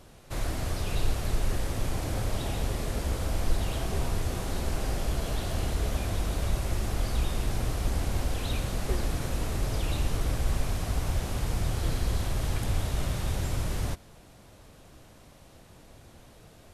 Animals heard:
Red-eyed Vireo